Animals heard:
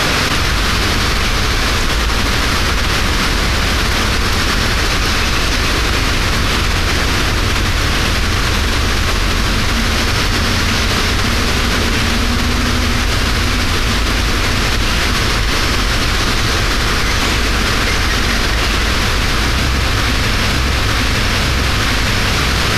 Great Crested Flycatcher